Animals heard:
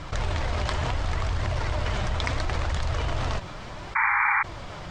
Northern Cardinal